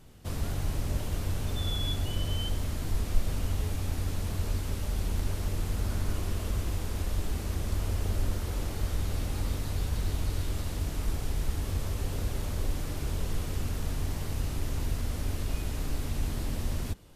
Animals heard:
Black-capped Chickadee, Ovenbird